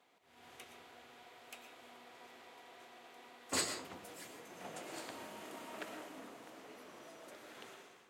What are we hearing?
INT-oteviranidveri
Noise of trams in the city.